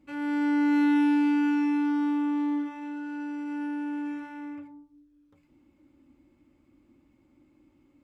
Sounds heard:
bowed string instrument, musical instrument, music